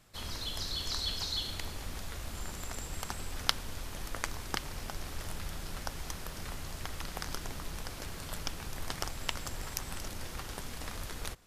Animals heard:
Golden-crowned Kinglet, Ovenbird